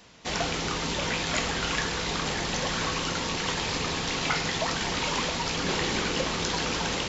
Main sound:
pump